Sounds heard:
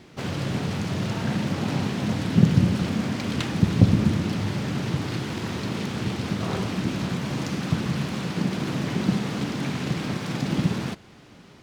thunder, rain, thunderstorm, water